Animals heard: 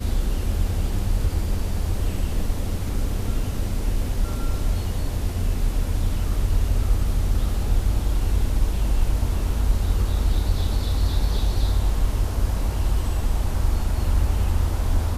American Crow, Black-throated Green Warbler, Hermit Thrush, Ovenbird, Red-eyed Vireo